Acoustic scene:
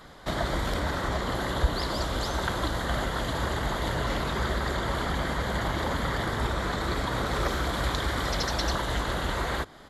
park